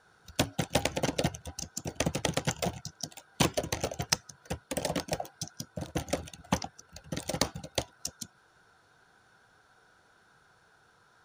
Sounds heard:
keyboard typing